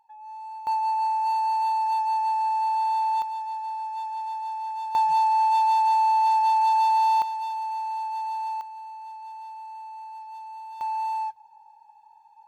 Alto Recorder A5
Quick sampling of a plastic alto recorder with vibrato. Enjoy!
Recorded with 2x Rhode NT-1A's in a dry space up close.
woodwind, plastic-recorder